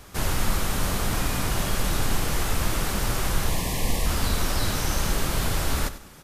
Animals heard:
Black-throated Blue Warbler, Hermit Thrush